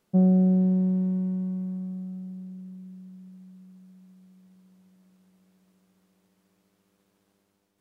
My Wurlitzer 200a Sampled thru a Lundal Transformer and a real Tube Preamp. The Piano is in good condition and not bad tuned (You still can retune 3 or 4 Samples a little bit).I Sampled the Piano so that use it live on my Korg Microsampler (so I also made a "msmpl_bank")
200a, electric, e-piano, wurlitzer